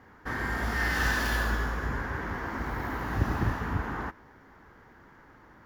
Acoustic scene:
street